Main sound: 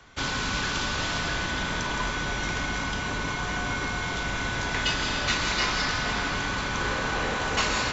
pump